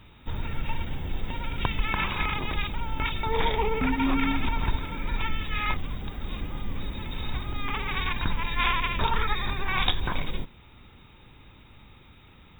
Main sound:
mosquito